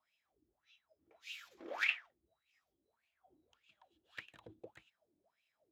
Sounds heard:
keyboard typing